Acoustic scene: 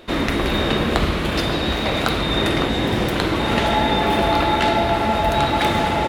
subway station